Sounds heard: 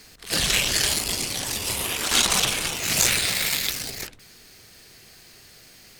tearing